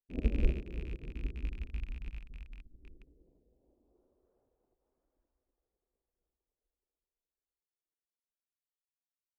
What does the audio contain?
distant explosion
an explosion sound, made using NI massive with additional processing
impact, foley, sub, bass, explosion